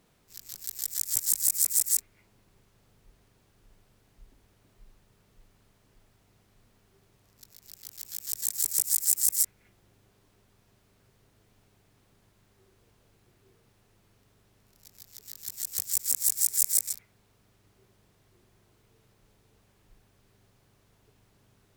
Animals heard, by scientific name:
Pseudochorthippus parallelus